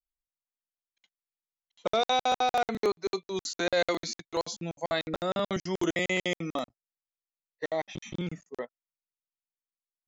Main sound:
laughter